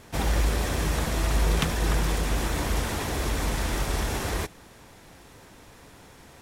Hong Kong Chi Lin nunnery garden
nunnery, surrounding, garden